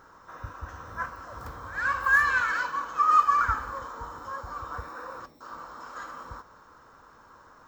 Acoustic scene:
park